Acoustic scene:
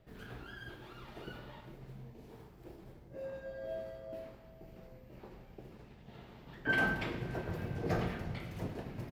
elevator